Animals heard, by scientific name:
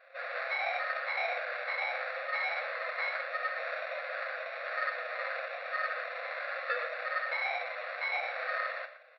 Boana albomarginata, Boana faber